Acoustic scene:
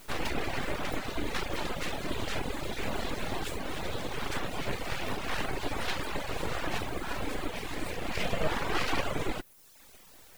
subway station